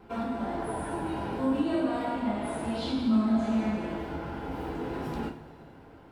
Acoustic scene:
subway station